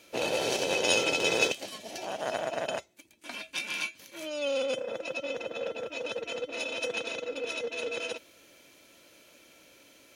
Dry Ice coming in contact with various metals makes for some seriously spooky sounds. Part of the Six Days of Sound Effects library.